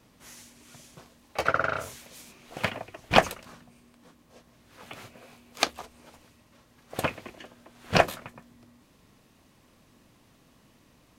Sitting in computer chair-GAIN 02-01
Sitting in a computer chair